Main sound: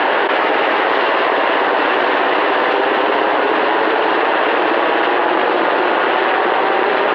helicopter